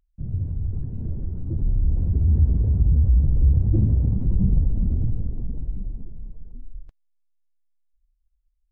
Underwater Rumble
bass, low, Underwater, water, rumble, dark, deep, low-frequency